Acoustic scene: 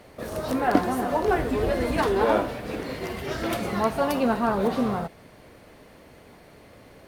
crowded indoor